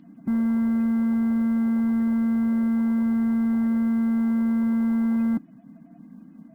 Triangle wave @ 220hz from Roland Modular synth: System 100M.